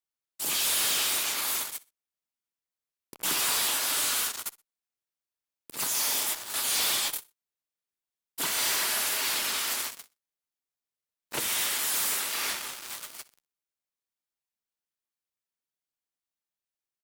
Throwing a wet tea-towel on top of a +200C electric hotplate causing it to instantly steam and hiss. The recording has been cleaned and normalized.
burn, burning, crackle, fire, hiss, smoke, spark, steam, texture